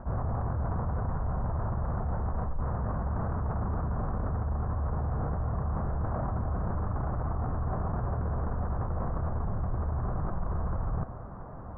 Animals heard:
Downy Woodpecker